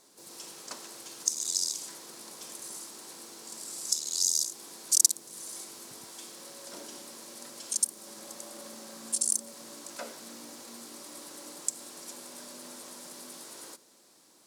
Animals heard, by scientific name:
Chorthippus brunneus